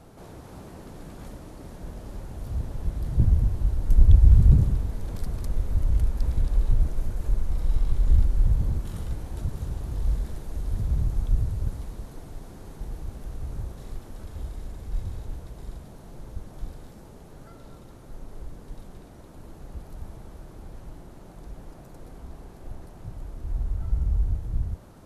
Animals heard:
Canada Goose